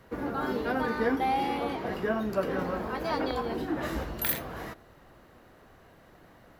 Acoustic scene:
crowded indoor